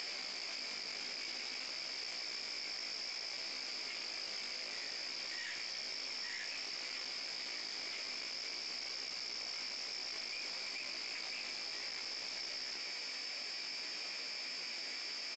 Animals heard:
Blue Jay